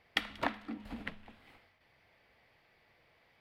kitchen drum percussion jar tap sound hit
drum, hit, jar, kitchen, percussion, sound, tap